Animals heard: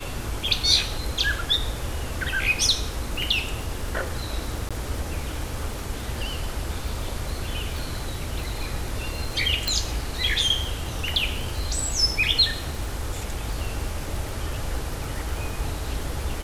Gray Catbird